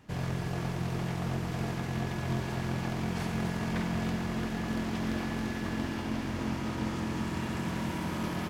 snow blower close follow and leave Montreal, Canada
blower, close, follow, leave, snow